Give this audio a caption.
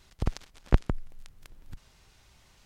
The sound of a stylus hitting the surface of a record, and then fitting into the groove.